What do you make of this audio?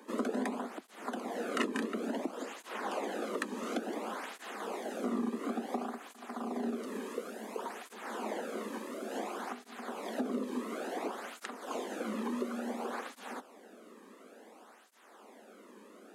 Dhow sailing on Indian Ocean. Lamu, Kenya. Wood squeezing. Waves.